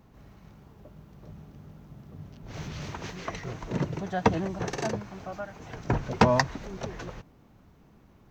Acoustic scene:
car